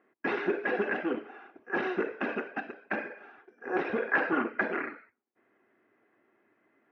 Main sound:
cough